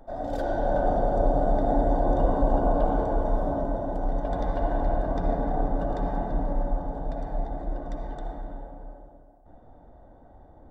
My peers and I recorded this in the Learning Audio Booth. We used a plastic hamster wheel and spun it into the mic. We edited the recording separately and mine came out eerie and atmospheric.